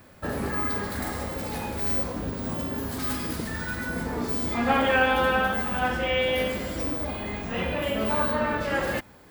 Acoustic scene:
cafe